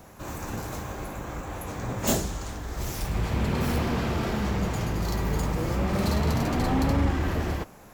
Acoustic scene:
bus